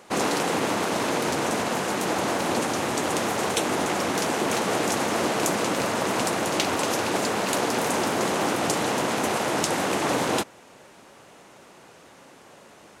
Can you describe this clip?
rain falling on a plastic greenhouse roof, soft. Olympus LS10 internal mics.
field-recording, rain, water